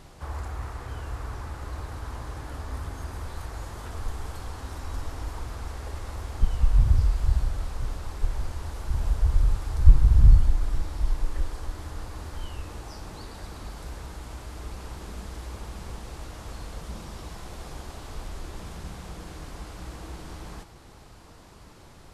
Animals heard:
Eastern Towhee, Song Sparrow